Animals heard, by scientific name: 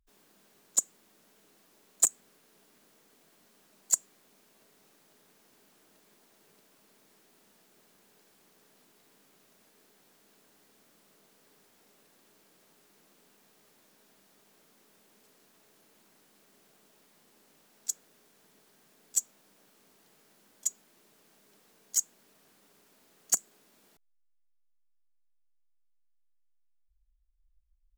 Eupholidoptera schmidti